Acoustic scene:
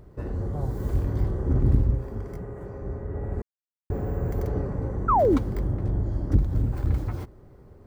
car